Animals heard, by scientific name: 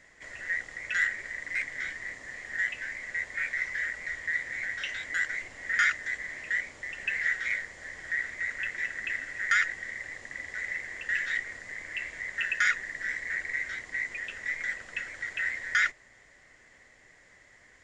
Boana bischoffi, Sphaenorhynchus surdus